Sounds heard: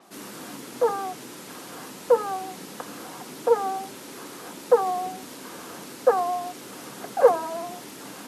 wild animals, animal